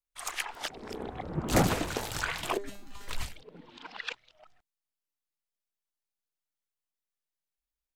Disgusting Gush
A freaky gush effect with reversed water samples. Mainly a test sample.
Note: has markers that say barnacle vomit - not its intention (but can be used as that if you want), as I was sound modding Half Life's barnacle with this sound.
plop, inhuman, bloody, splat, gore, weird, gusher, wet, gushing, soggy